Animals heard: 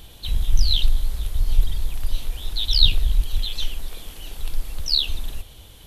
Eurasian Skylark